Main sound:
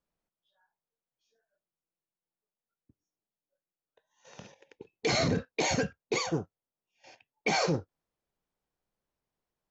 cough